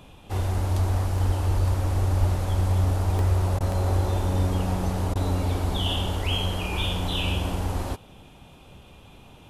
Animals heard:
Scarlet Tanager